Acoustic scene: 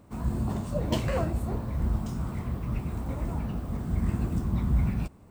park